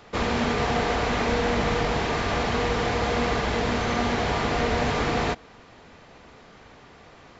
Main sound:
fan